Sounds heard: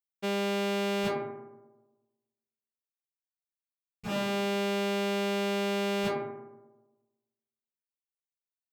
alarm